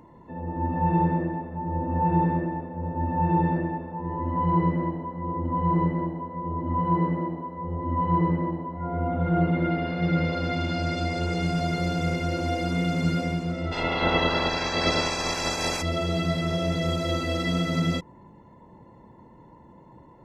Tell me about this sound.
Unsafeness - retro 80s ( Suspence type)
darkness, retro, 80s, Unsafeness, dark, suspence